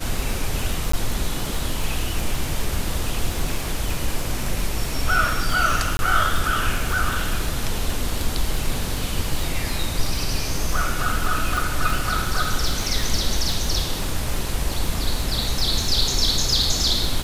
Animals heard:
American Crow, American Robin, Black-throated Blue Warbler, Black-throated Green Warbler, Ovenbird, Scarlet Tanager, Veery